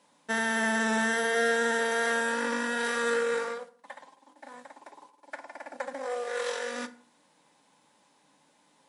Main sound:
insect buzz